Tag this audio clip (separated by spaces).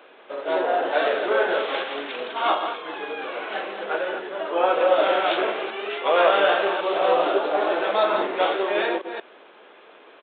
arabic blood medical test hospital active